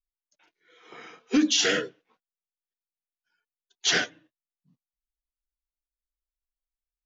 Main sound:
sneeze